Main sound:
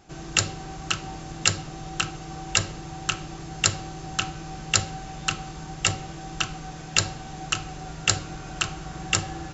valve